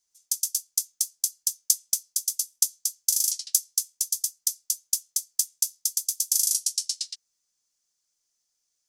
tm0g Trap Hats
I made this pattern in ableton. Enjoy and use it in whatever.
130, hop